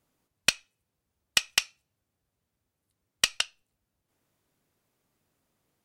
A children's castanet
castanet, toy, spanish